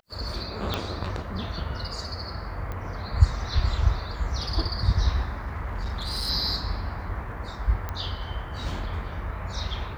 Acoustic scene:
park